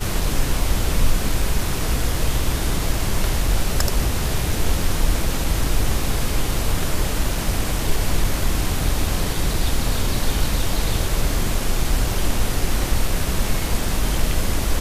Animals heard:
Ovenbird